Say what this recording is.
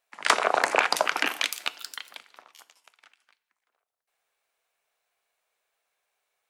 S O 1 Rocks Falling 01
Sound of small rocks hitting the ground. This is a mono one-shot.
Drop, Falling, Foley, Impact, Rocks, Stones